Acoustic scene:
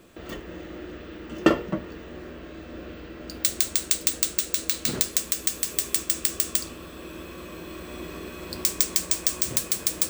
kitchen